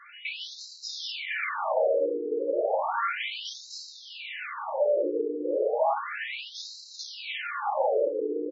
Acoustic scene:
cafe